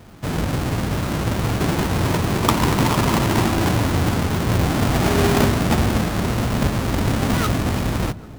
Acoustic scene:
residential area